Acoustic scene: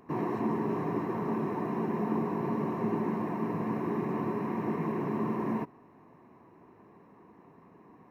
car